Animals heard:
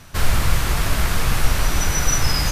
Black-throated Green Warbler, Red-eyed Vireo